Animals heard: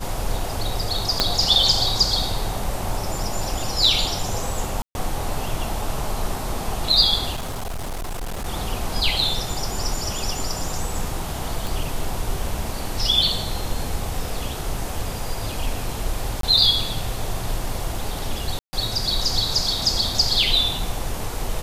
Blackburnian Warbler, Blue-headed Vireo, Ovenbird, Red-eyed Vireo